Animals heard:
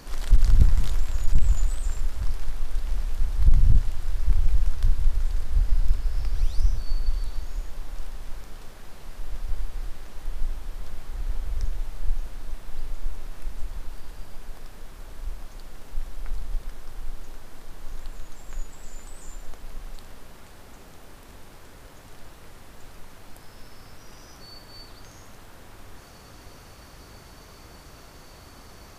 Black-throated Green Warbler, Blackburnian Warbler